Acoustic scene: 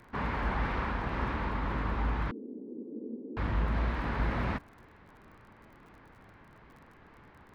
street